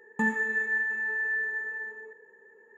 windows-like physical modeled alert sound original II [Oneshot] {Render as Loop}
UI sound effect. On an ongoing basis more will be added here
And I'll batch upload here every so often.